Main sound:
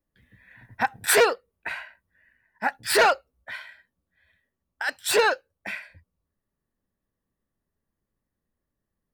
sneeze